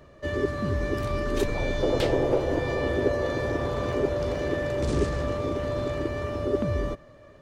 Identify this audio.
german match to poland 1939 war time v2
troops, war-time, air-ride, bombs, world-war-2, tanks, voice, 1939, plains